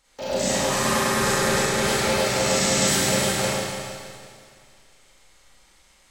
Psy Trance Loop 145 Bpm 08
goa, Loop, Psy, psytrance, Trance